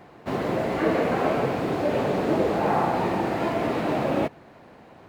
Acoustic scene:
subway station